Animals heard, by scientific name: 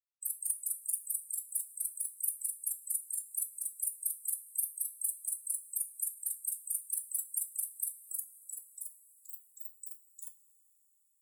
Tettigonia hispanica